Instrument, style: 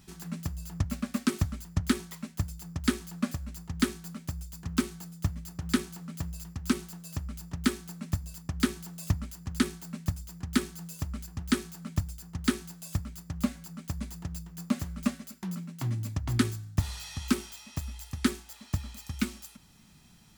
drum kit, rock